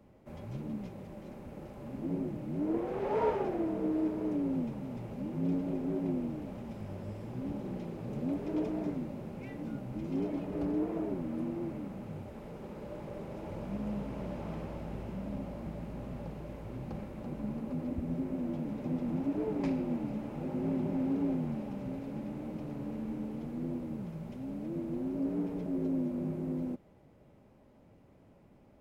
Windy Window
We were having a major blizzard here in Cape Breton on March 5, 2016. I was lying in bed at my studio and the wind was howling against the window. As I listened to that I said to myself, "Wow, my window makes a really cool wind howling sound; that'd make a great storm sound effect."
A moment later, when I realized what I'd just said, I was scrambling for my phone and microphone... ;)
90° Stereo Width
blizzard, blow, blowing, howl, howling, wind, window, windy